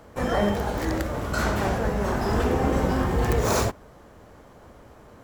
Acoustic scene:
restaurant